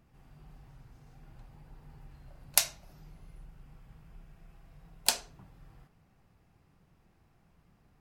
Using light switch.